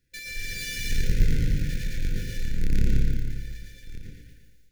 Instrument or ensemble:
harpsichord